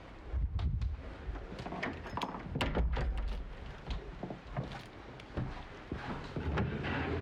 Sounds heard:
door open close, footsteps, wardrobe drawer open close